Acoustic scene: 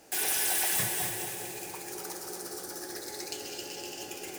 restroom